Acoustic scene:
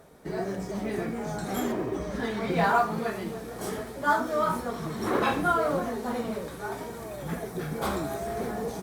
cafe